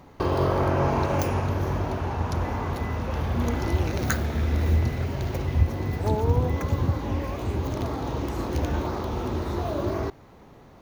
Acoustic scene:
street